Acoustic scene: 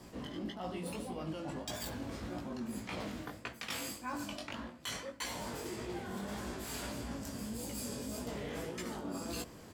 restaurant